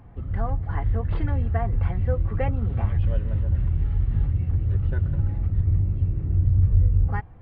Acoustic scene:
car